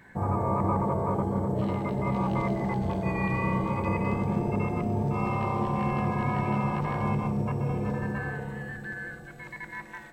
Made with Roland Jupiter 80.